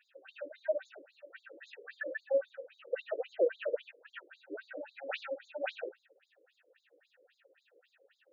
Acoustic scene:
park